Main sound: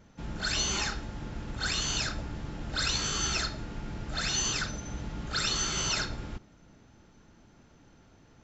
slide rail